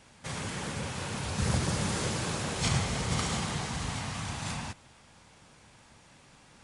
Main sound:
waves